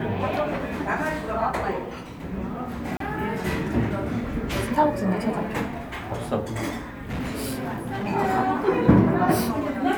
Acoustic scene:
crowded indoor